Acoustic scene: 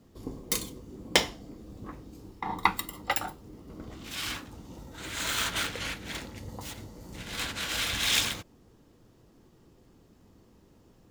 kitchen